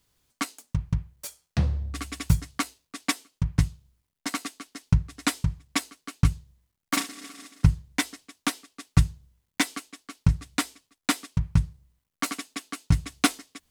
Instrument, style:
drum kit, rock